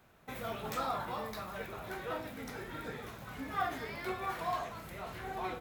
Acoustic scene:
restaurant